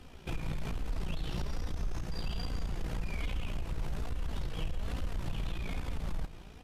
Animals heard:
Black-throated Green Warbler, Red-eyed Vireo, Tufted Titmouse